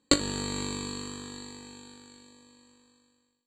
ruler on table+coffee machine(edited)
A rule on a table with a sound of a coffee machine overlayed, edited , recorded with a zoom H6
strange, Edited, machine, table, Ruler, OWI, electric